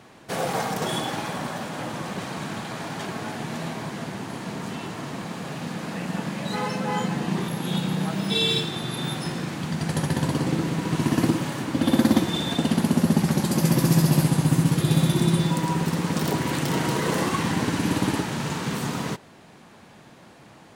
City Traffic (Night, 10 PM) near a crossover at Pune, India.